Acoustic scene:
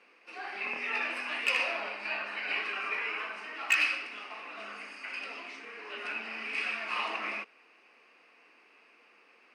crowded indoor